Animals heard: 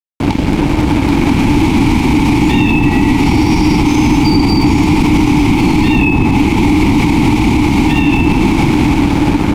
Black-throated Green Warbler, Blue Jay